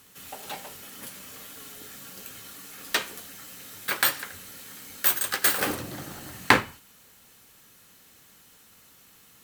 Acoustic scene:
kitchen